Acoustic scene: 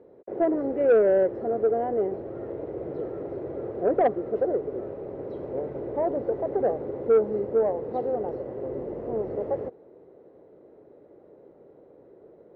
residential area